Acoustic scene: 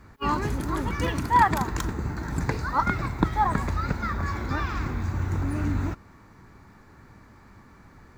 park